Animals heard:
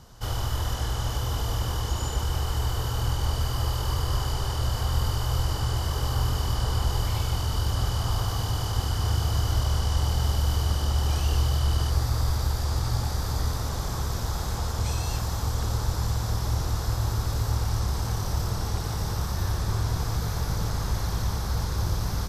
Cedar Waxwing, Gray Catbird